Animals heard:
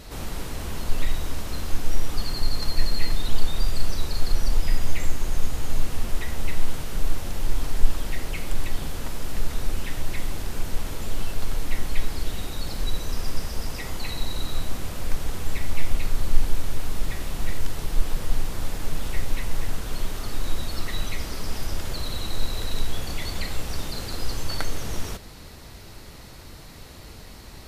Hermit Thrush, Winter Wren